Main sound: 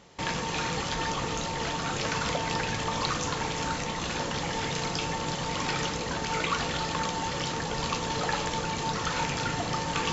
pump